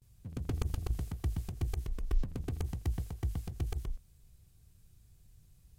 Raw Beat
A raw loop of a pretty heavy bassdrum with delay
beat, loop, percussion